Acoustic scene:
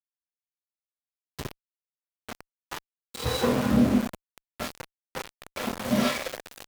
restroom